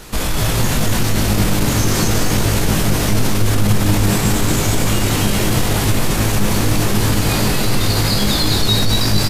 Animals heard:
Black-capped Chickadee, Golden-crowned Kinglet, Hermit Thrush, Pine Warbler, Winter Wren